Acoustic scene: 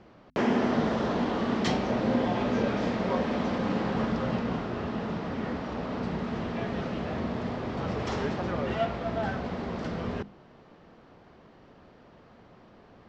subway station